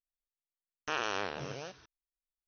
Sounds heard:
fart